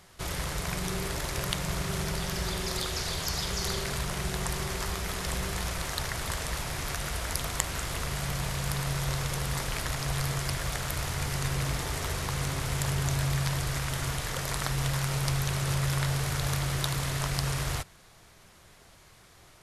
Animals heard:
Ovenbird